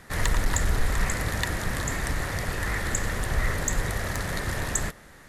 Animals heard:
Northern Cardinal